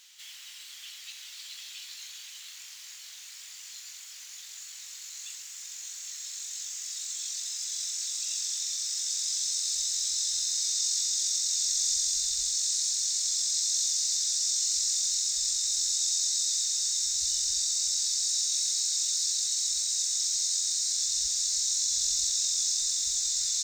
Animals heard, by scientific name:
Neotibicen lyricen